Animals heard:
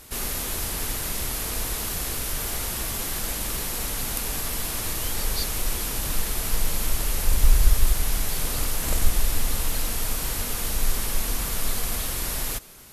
Hawaii Amakihi